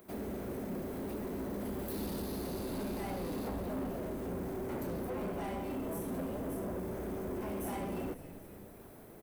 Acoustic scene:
subway